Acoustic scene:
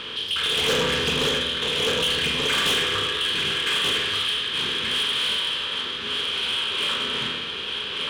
restroom